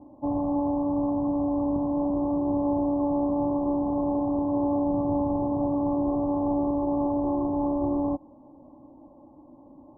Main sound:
fan